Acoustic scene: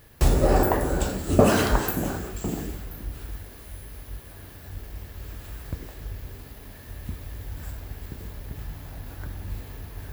elevator